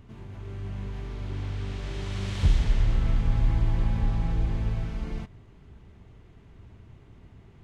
Cinematic Music-04
Fantasy, Music, Suspense, Action, Trailer, Drama, Cinematic, Orchestra, Cello, Movie, Score, Instruments, Free, Violin